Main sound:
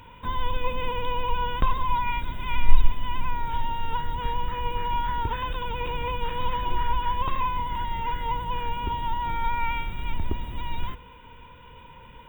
mosquito